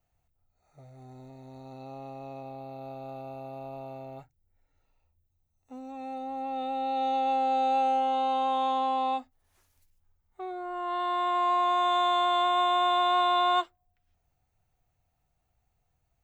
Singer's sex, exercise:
male, long tones